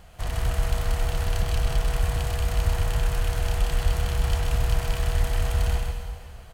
old ventilator at home.
device: zoom h2